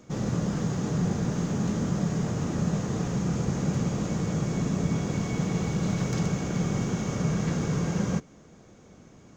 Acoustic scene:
subway